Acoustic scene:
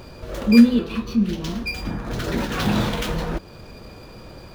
elevator